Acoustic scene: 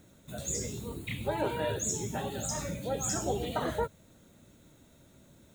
park